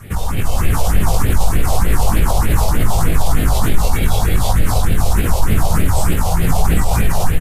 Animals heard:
Ovenbird, Wood Thrush